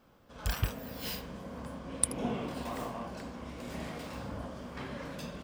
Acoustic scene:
restaurant